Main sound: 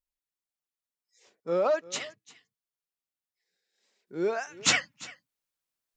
sneeze